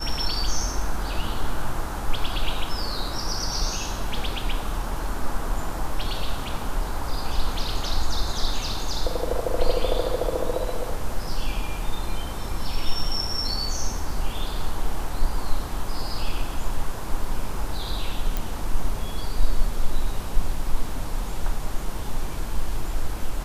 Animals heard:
Black-throated Blue Warbler, Black-throated Green Warbler, Eastern Wood pewee, Hermit Thrush, Ovenbird, Pileated Woodpecker, Red-eyed Vireo, Wood Thrush